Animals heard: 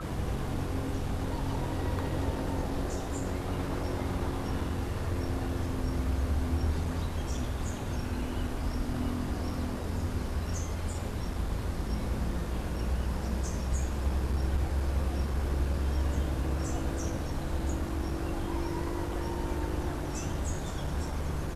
Rufous-capped Warbler